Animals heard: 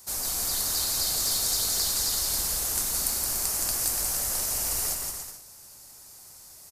Black-throated Blue Warbler, Ovenbird